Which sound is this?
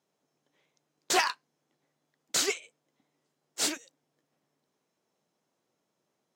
Hit Cries 1
hit, gasp, cries, yell, blood